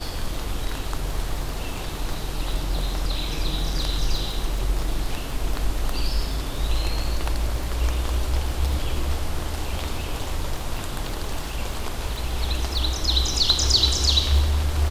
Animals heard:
Eastern Wood pewee, Ovenbird, Red-eyed Vireo